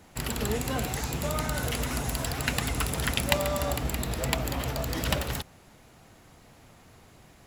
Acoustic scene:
crowded indoor